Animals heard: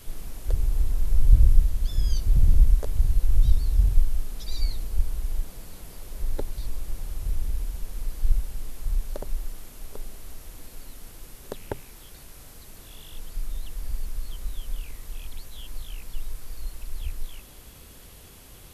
Eurasian Skylark, Hawaii Amakihi